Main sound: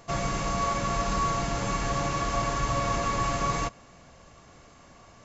valve